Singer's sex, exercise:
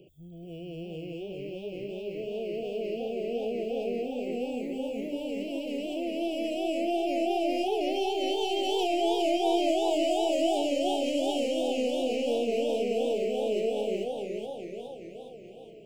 male, scales